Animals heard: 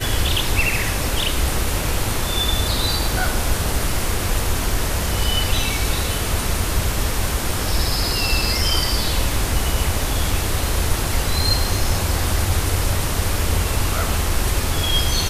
Black-headed Grosbeak, Common Raven, Hermit Thrush, Orange-crowned Warbler